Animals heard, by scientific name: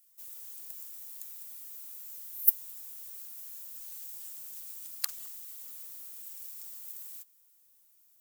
Poecilimon affinis